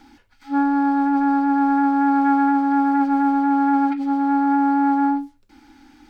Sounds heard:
wind instrument and woodwind instrument, musical instrument, music